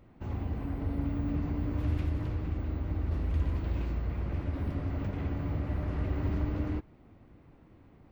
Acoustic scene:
bus